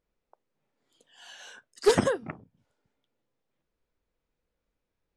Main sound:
sneeze